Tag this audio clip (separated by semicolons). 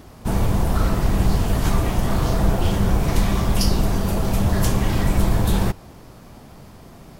plucked; pizzicato; bloopers; noise; violin; background